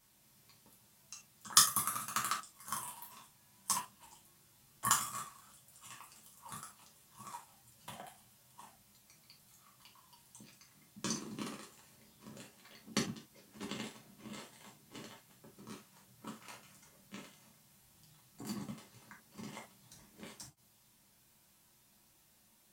Chewing something crunchy